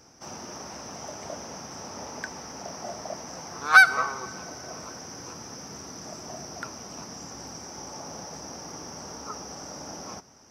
geese honking honk
Canadian geese honking in river with crickets and fish jumping. City BG noise with overhead subway train pass in distance.
Channel.
crickets, geese, squawk, subway